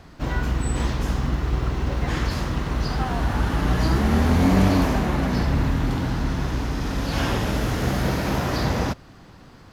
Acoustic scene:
residential area